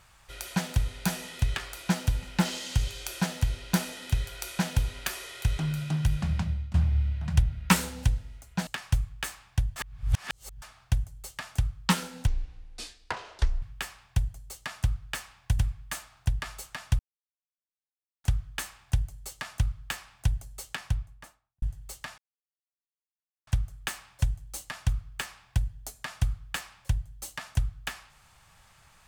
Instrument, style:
drum kit, latin